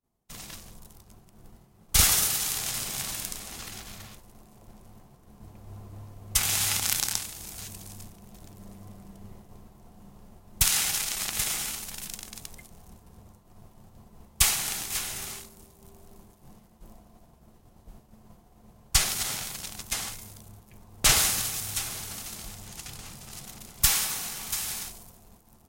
Single drops of water hitting a red hot frying pan. Some drops were let sizzle in the center of the pan. Others drops skittered, rolling off the edge of the pan while holding it upside down.
Recorded with an Audio Technica ShotGun Mic.
This is my first set of many recordings I plan to upload. In the future, I'll be more conscious of subtle sounds creeping in through the open window ;) The extraneous sounds in these recordings are minimal background noise I noticed after the recording. I'll search for tips on recording w/ shotgun mic and shoot for more pure sound for next upload.
water, hiss, boil, noise, snare, sizzle, beat